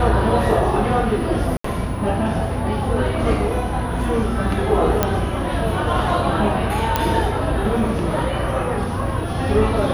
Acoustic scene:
cafe